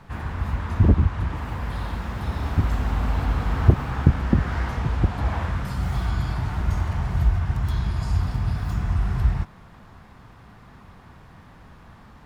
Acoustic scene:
car